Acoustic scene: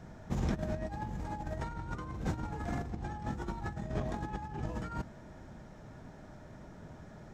subway